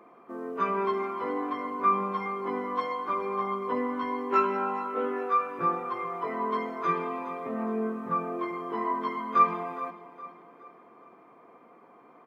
Piano Easy 1
Easy loop piano. Cuted for Loop.
Made by synth.
easy, loop, piano, soft